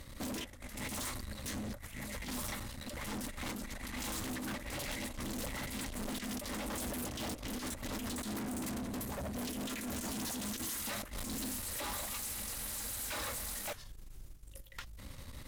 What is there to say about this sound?
water faucet is coughing
the sound of air coming out of the faucet.
Used recorder Taskam DR-05.
The record was not edited in soft.
tap, faucet, pipe, water, coughing